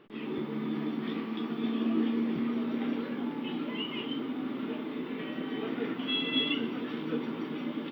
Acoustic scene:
park